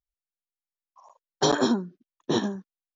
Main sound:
throat clearing